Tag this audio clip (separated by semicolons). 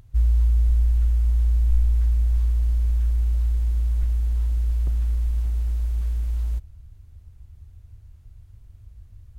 metal; sheet; sheet-pan; gong; baking-sheet; percussion; baking-tray